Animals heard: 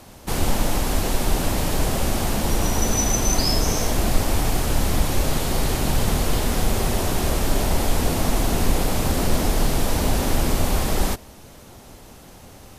Black-throated Green Warbler